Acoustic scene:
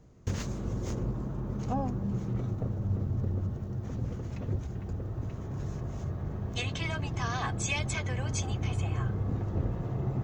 car